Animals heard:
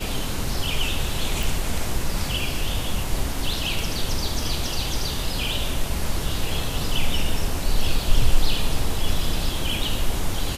Ovenbird, Red-eyed Vireo